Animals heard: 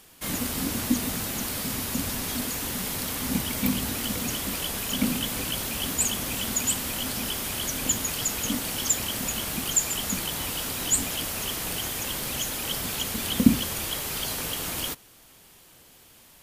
Mouse-colored Penduline-Tit